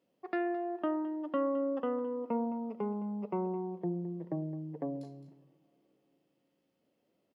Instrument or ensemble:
electric guitar